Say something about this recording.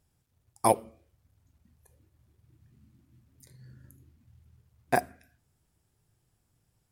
Just messing around & did some recordings in this empty room . Could use a lot of this stuff for game characters .